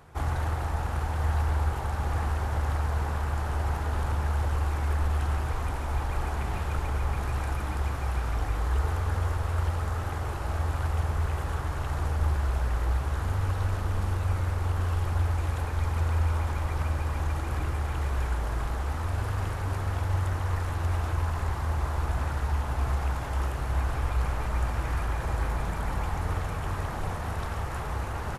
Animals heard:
Northern Cardinal